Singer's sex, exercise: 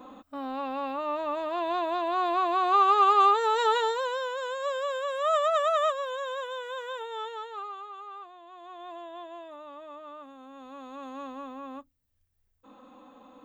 female, scales